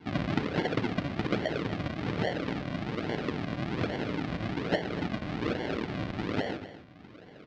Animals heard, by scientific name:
Dendropsophus minutus, Dendropsophus nanus, Physalaemus albonotatus, Pithecopus azureus